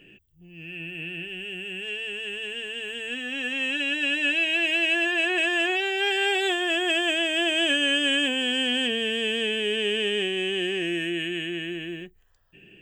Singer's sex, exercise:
male, scales